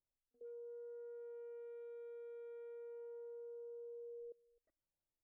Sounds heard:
wind instrument and woodwind instrument, musical instrument, music